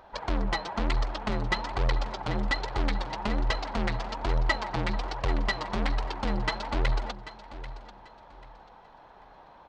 Zero Loop 9 - 120bpm
Percussion, Distorted, Zero, Loop, 120bpm